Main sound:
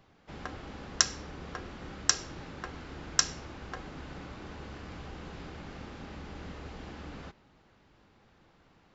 valve